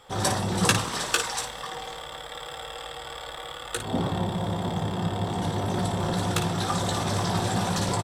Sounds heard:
engine